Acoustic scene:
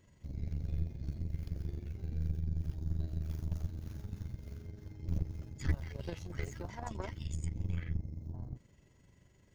car